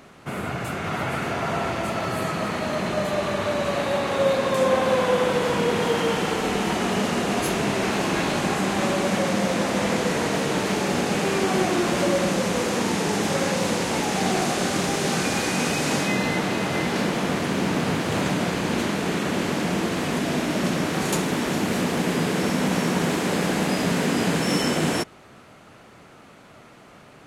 INT Madrid Train Station and Subway Train DAY: spanish speaking, train arrives, board inside train, leave train, platform amb, train leaves
This is an ambient sound effect traveling on the subway system in Madrid at 11:30am, September 2019. The recording is on the platform, then boards, and exits the train; the train then departs and there is a period of platform ambience.
Recorded with Shure MV88 in Mid-side, converted to stereo.